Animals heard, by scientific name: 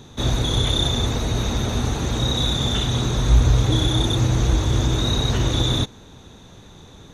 Hapithus saltator